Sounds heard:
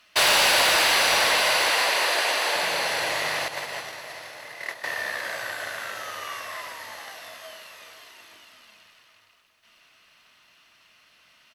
tools